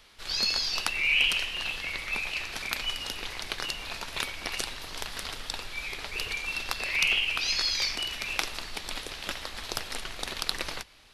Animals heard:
Hawaii Amakihi, Omao, Red-billed Leiothrix